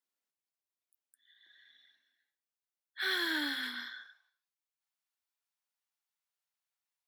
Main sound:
sigh